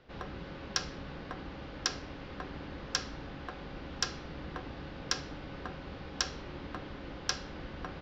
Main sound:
valve